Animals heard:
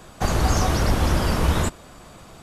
Rufous-capped Warbler